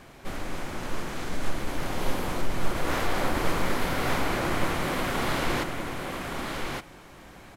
wind and sea 02
The noise of the wind and the Baltic Sea.
The record was not edited in soft.
Baltic, sea, weather